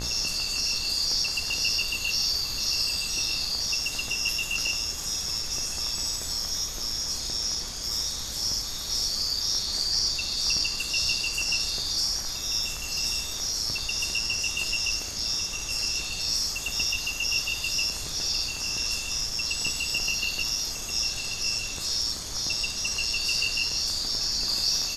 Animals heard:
Little Tinamou